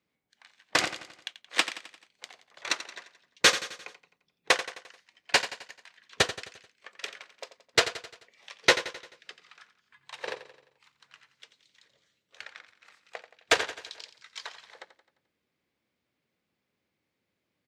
plastic toy dart gun hits
me moving parts of a dart gun around to make interesting sounds. recorded at my desk